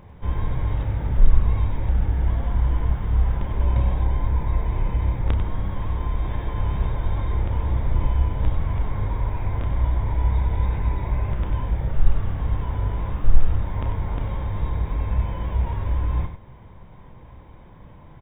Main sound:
mosquito